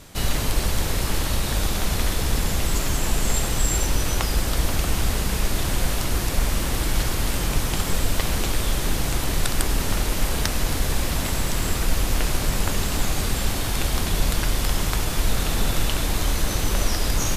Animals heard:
Black-and-white Warbler, Black-throated Green Warbler, Golden-crowned Kinglet, Winter Wren